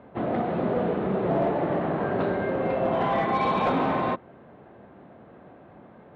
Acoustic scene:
subway station